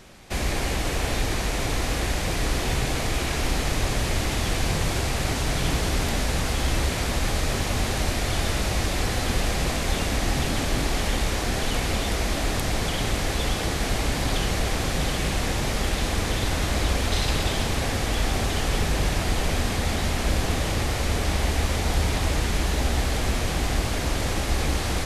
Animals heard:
Red-eyed Vireo